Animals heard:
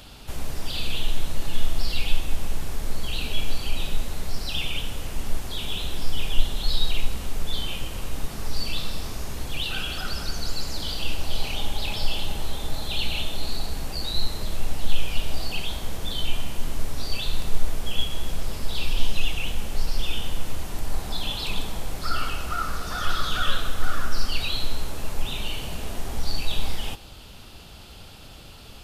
American Crow, Black-throated Blue Warbler, Chimney Swift, Red-eyed Vireo